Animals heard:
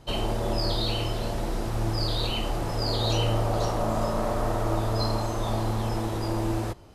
Cabanis's Wren